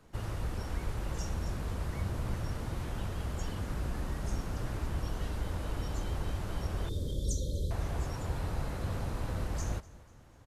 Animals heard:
Rufous-capped Warbler